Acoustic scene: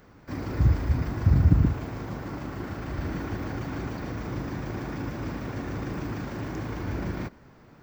residential area